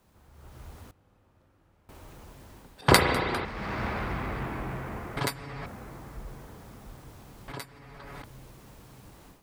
Old door lock in the Noirlac Abbey, Bruere Allichamps, France. Lots of natural reverb, echo, delay and acoustics.
Acoustics, Delay, Echo, France, Lock, Noirlac-Abbey, Reverb, Thalamus-Lab